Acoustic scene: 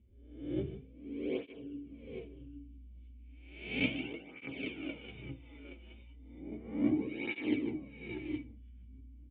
kitchen